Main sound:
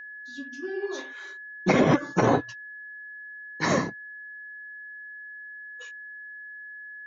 cough